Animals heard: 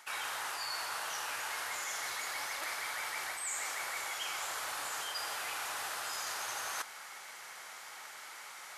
Northern Cardinal, unidentified bird